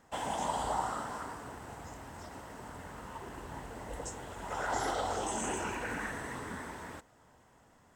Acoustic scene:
street